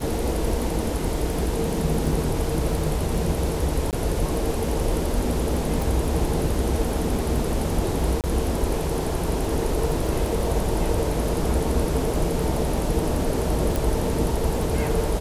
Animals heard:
White-breasted Nuthatch